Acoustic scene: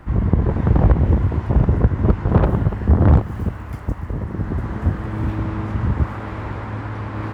street